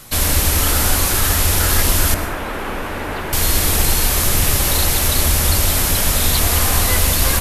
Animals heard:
Erckel's Francolin, Eurasian Skylark